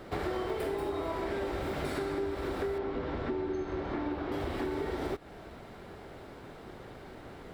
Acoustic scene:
subway station